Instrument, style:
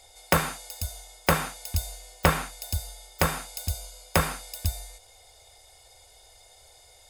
drum kit, rock